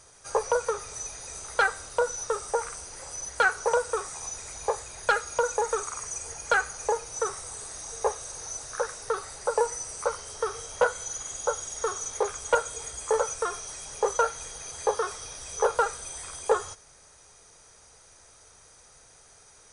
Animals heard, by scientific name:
Boana faber, Phyllomedusa distincta